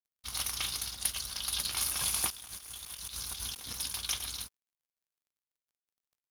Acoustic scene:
kitchen